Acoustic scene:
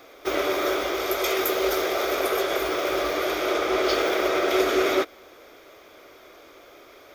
bus